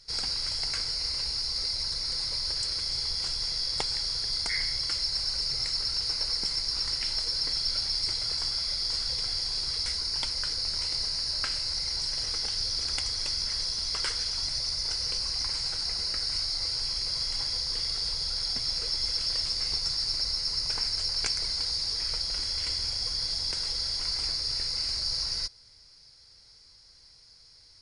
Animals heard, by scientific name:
Pithecopus azureus